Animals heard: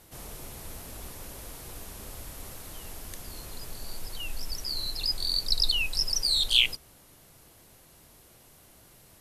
Eurasian Skylark